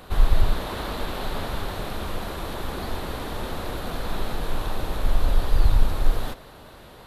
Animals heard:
Hawaii Amakihi